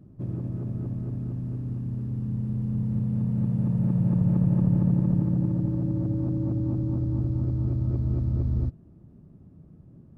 18 Long Sample 2
A harmonica, layered/looped/effected at various speeds.